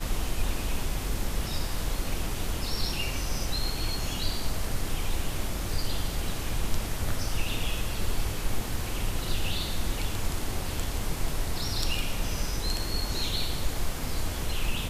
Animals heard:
Black-throated Green Warbler, Red-eyed Vireo